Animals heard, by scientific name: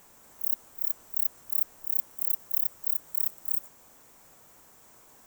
Platycleis sabulosa